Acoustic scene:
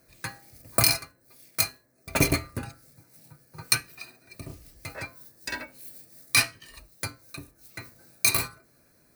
kitchen